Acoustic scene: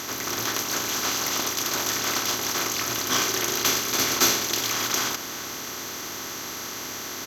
kitchen